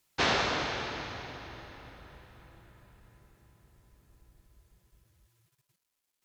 BX Spring 03
Impulse Response of a Swiss made analog spring reverb. There are 5 of these in this pack, with incremental damper settings.
Impulse, IR, Response, Reverb, Spring